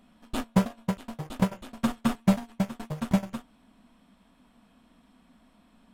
Percussive Loop 140BPM
I was bored and made this loop on FL Studio.
I made this loop using no drum samples. (Adding some effects to little motor sound i recorded)
For making this, you mainly need Gross Beat with Drum Loop preset on volume (the bottom one) section. I have explained all the presets I used for this in the sound I have linked below.
The another loop drum loop i made using this and layering some drum samples
Original motor sound that i used for making this